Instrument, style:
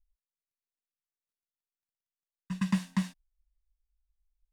drum kit, rock